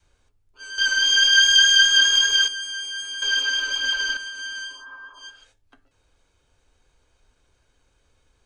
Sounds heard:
bowed string instrument, musical instrument, music